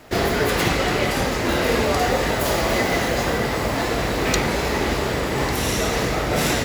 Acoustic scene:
crowded indoor